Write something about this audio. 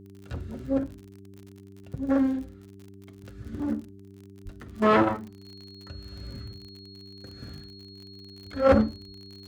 Pushing Pulling Chair Table Wooden Furniture Across Floor Squeak Pack
Chair, Concrete, Dining-Room, Domestic, Foley, Furniture, Hard, House, Kitchen, Lounge, Moving, Pulling, Push, Pushing, Slide, Squeak, Tug, Wooden, Wooden-Chair, Wooden-Table